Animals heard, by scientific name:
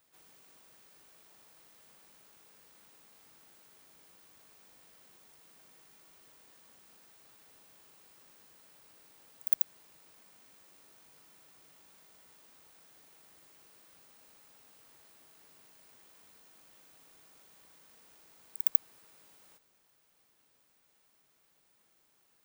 Poecilimon deplanatus